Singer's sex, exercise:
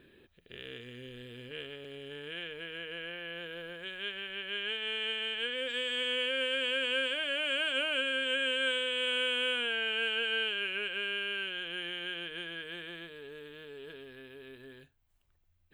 male, scales